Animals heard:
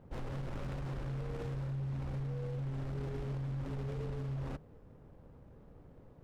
White-tipped Dove